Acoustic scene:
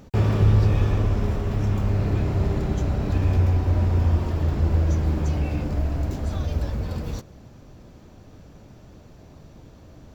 bus